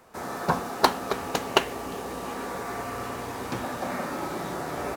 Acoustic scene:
kitchen